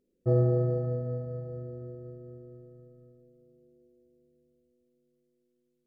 Clock Chime tubebells handbells vibes
While creating an ambient haunted house track, I created 4 slightly different versions of a grandfather clock chime by layering tube bells, hand bells, and a vibraphone at varying dynamics and articulations in Musescore 2.0. The chime rings at a B2. I obviously had a clock in mind when creating these sounds, but you could also use this as a singing bowl, a bell or gong, or as any number of sound effects.
B2, Dark, Chime, SFX, Clock, Ambient, Eerie, Atmosphere